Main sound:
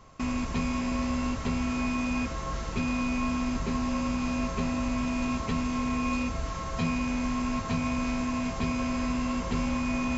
slide rail